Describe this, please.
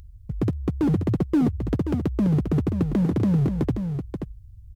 ARP 2600 Nervous Kicks
Samples recorded from an ARP 2600 synth.
More Infos: